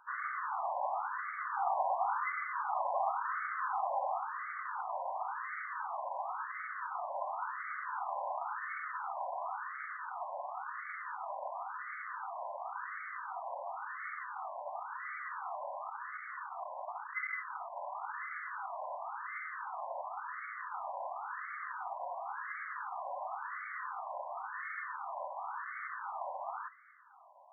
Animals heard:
Blackburnian Warbler, Chestnut-sided Warbler, Eastern Wood pewee, Ovenbird, Red-eyed Vireo, Wood Thrush